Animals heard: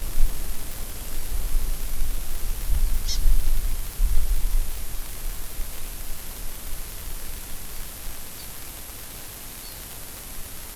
Hawaii Amakihi